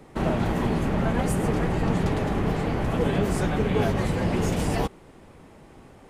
A walk inside one of the new metropolitan stations of Madrid, Spain. You can hear people walking, mechanic stairs, trains, voices of speakers, train arriving, people entering the train and the start of the travel.
Sound recording by Juan Jose Dominguez.